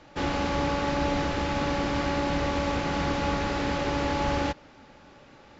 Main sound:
fan